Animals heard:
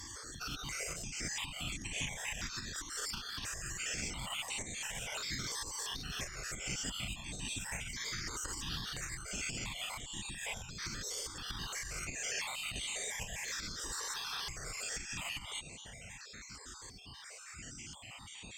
Hermit Thrush, Mourning Dove